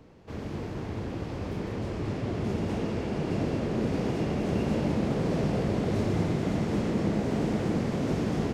tunnel under Brooklyn bridge subway pass overhead NYC, USA
subway, tunnel, overhead, under, USA, bridge, Brooklyn, pass, NYC